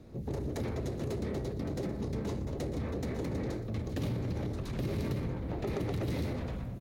Banging-Slamming Metal Cupboard
Recorded both ON top of cupboard and inside. Sounds similar to a metal door / wall too on some of the hits.
bang, banging, creepy, cupboard, desk, heres, hit, johnny, metal, slam, table